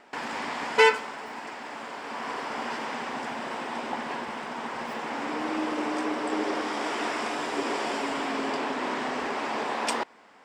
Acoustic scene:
street